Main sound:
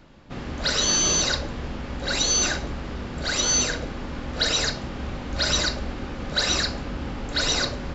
slide rail